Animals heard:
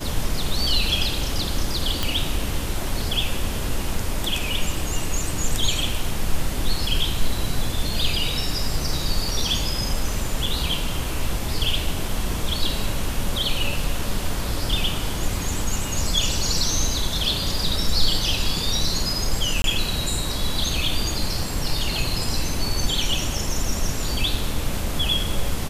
Black-and-white Warbler, Black-throated Blue Warbler, Eastern Wood pewee, Ovenbird, Red-eyed Vireo, Winter Wren